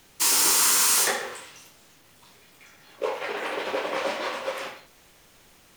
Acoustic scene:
restroom